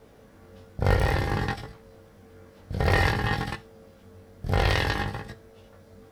rubbing a wooden spoon on a grate
domestic-sounds, grate, wooden